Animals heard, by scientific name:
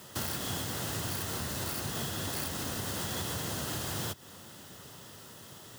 Modestana ebneri